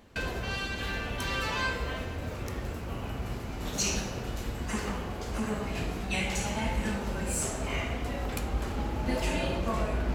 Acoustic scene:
subway station